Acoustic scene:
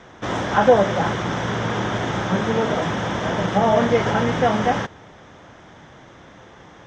subway